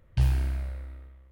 03 Eqx Beezlfs C2
Mapped multisample patch created with synthesizer Equinox.